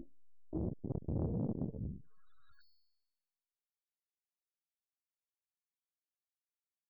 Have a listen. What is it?
Dragon Roar
Scream, Breath, Whoosh, Roar, Monster, Fire, Dragon